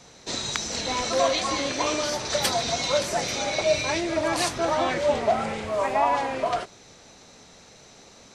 wildwood jillyshandbag
Inside Jilly's buying a beach on the boardwalk in Wildwood, NJ recorded with DS-40 and edited in Wavosaur.
ambiance, boardwalk, field-recording, nj, wildwood